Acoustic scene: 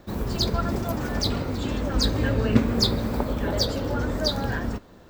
park